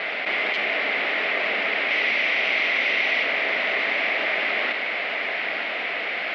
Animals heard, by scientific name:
Poecilimon thoracicus